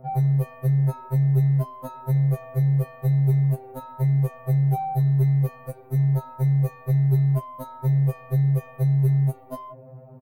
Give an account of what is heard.
FL Short Melody Loop 01
Short simple clean melody loop.
Thank you for the effort.
awesome, cool, effect, fl, fruity, fruityloops, great, library, music, short, simple, soundeffect